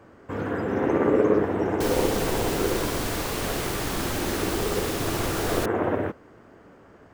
20160610 passing.copter.forest
Helicopter makes two passes, forest ambiance in background. Sennheiser MKH 60 + MKH 30 into Tascam DR-60D MkII recorder. Decoded to mid-side stereo with free Voxengo VST plugin